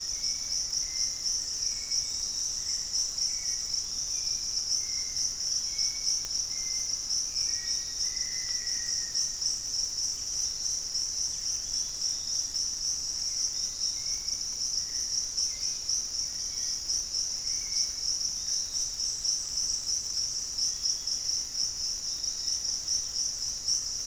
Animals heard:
Black-faced Antthrush, Hauxwell's Thrush, Piratic Flycatcher, unidentified bird